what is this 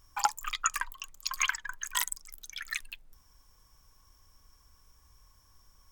Water gently being poured into a mug
aqua, bottle, filling, fluid, Liquid, pour, pouring, splash, stream, trickle, water